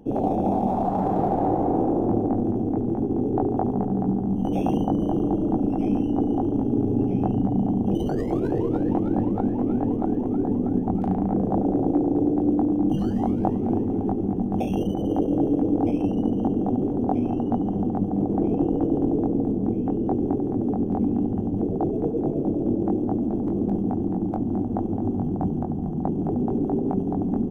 Tech Background
Background used for video games and movies.
Link me what you used it in.
ambient, background, creepy, cyberpunk, echo, reverb, sci-fi, technology, unearthly